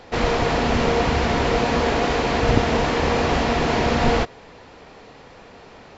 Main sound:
fan